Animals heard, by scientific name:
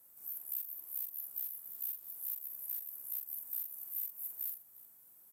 Zeuneriana abbreviata